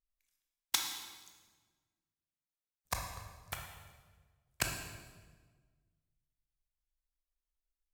fish slap ground or snow writhing wet
fish, wet, ground, flop, snow